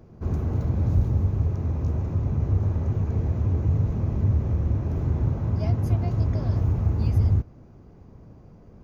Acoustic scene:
car